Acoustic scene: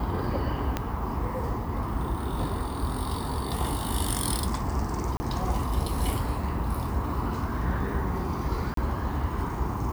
park